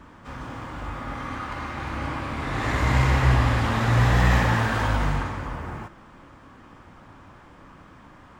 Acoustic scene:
street